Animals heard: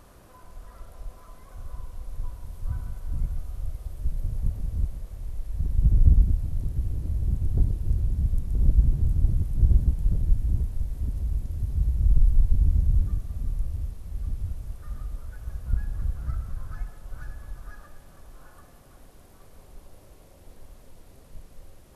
Canada Goose